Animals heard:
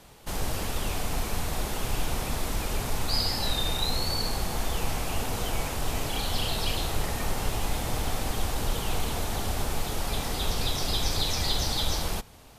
Eastern Wood pewee, Mourning Warbler, Ovenbird